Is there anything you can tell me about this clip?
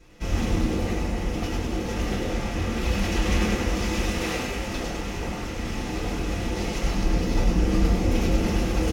Sea Gurgles
Recording of the sea bashing into rocks at the shore into a little cave system. Used a 4 channel recording set up with two in-ear binaural microphones by Soundman and a Zoom H4n